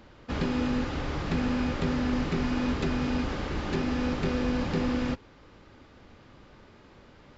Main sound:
slide rail